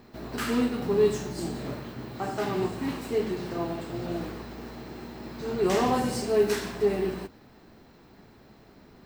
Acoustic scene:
cafe